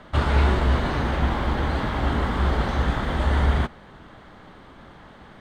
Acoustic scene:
street